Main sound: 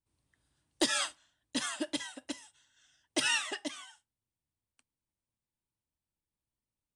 cough